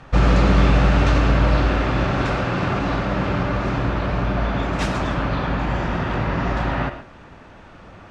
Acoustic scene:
street